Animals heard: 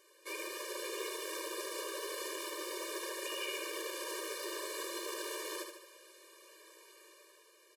Great Crested Flycatcher